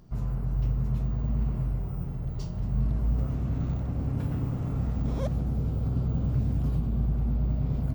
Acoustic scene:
bus